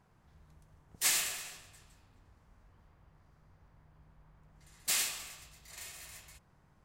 Fence Rattle 1 Front
Rattling a section of chain link fence.
Link, Fence, Chain, Rattle, Shake